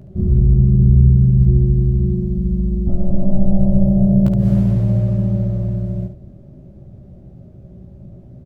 2023-01-07-dark-ambient-horror-ambience-002
creepy spooky haunted dark deep void black darkness
darkness, creepy, dark, black, spooky, void, haunted, deep